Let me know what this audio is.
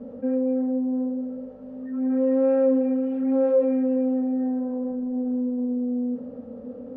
Flute Play C - 01
Recording of a Flute improvising with the note C